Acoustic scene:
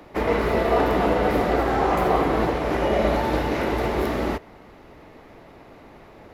subway station